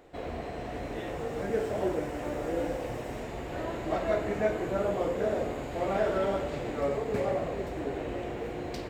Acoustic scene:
subway station